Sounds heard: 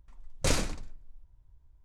slam, door, domestic sounds and home sounds